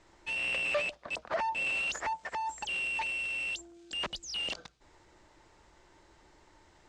About 10 years ago my friend gave me a guitar he found in the garbage. This is one of the horrible and interesting sounds it would make. These sounds were recorded originally onto a cassette tape via my Tascam Porta07 4-track. This sound is also similar to numbers 5 and 6, but more "broken" sounding.
guitar, harsh, feedback, broken, distortion